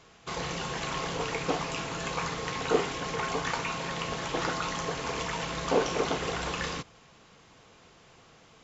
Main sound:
pump